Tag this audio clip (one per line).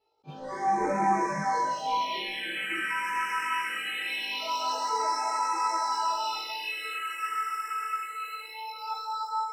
emotion
floating
distant
headphone-enhanced
convolution
synthetic-atmospheres
ethereal
atmospheric
metallic
blurred